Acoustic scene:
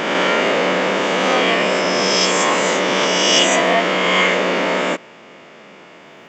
subway